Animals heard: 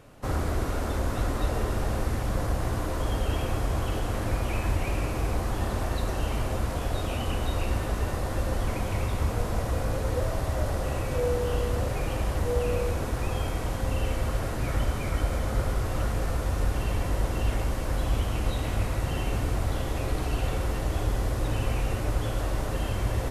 American Robin, unidentified bird